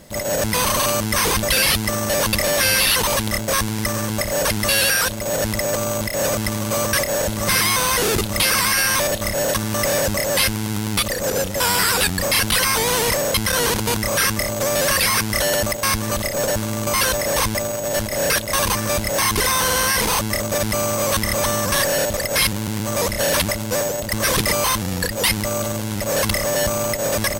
bent Speak & Spell
circuitbent speak&spell no effects